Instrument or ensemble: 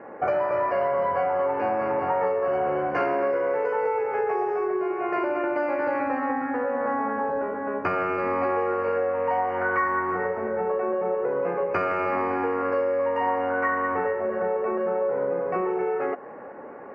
solo piano